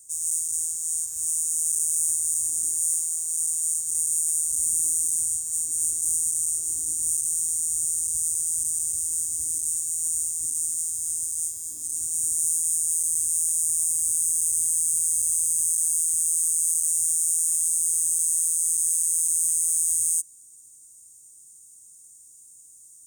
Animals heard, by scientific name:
Diceroprocta eugraphica